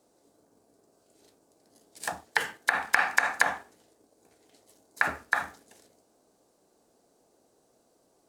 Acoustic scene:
kitchen